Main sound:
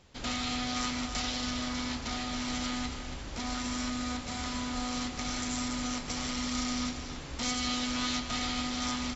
slide rail